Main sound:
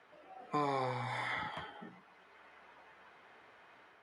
sigh